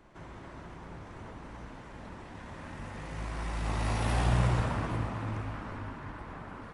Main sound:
bus